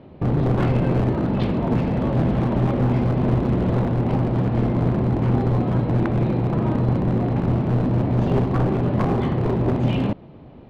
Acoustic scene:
crowded indoor